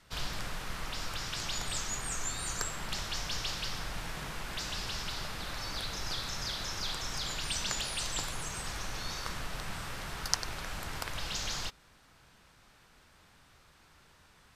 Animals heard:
Blackburnian Warbler, Hermit Thrush, Ovenbird, Wood Thrush